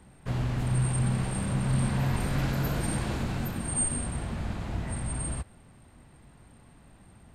Audio de deriva sonora 4 cuadras desde av rivadavia hacia avellaneda.